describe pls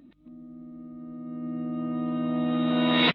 Guitar Swell
A reversed Maj7 chord with "shell voicing" (no third). Recorded with an sm57 in front of a Fender Blues Junior.
electric, reversed, riser, swell